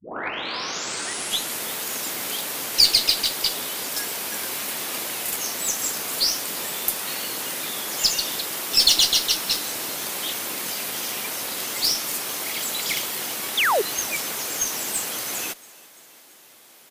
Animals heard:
Baglafecht Weaver, Speckled Mousebird